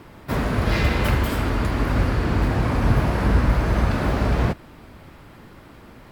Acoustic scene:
street